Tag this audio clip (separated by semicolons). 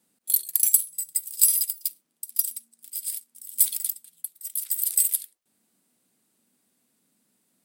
Real; Jingle; Rattle; Sound; Door; Lock; Keys; Foley; Jingling; Key